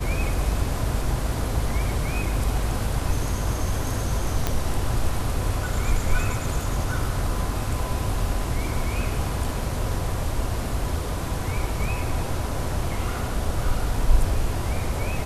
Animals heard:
American Crow, Downy Woodpecker, Tufted Titmouse